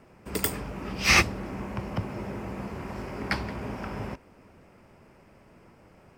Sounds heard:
keyboard typing